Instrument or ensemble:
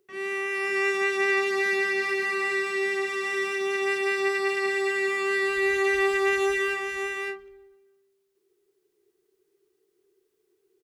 cello